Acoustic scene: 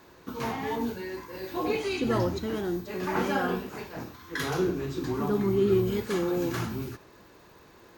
restaurant